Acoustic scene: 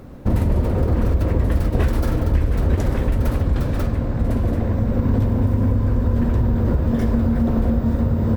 bus